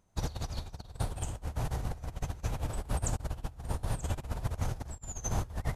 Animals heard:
Ovenbird, Tufted Titmouse